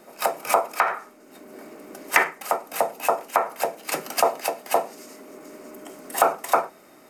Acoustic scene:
kitchen